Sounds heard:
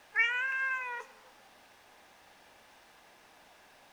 cat, domestic animals and pets, animal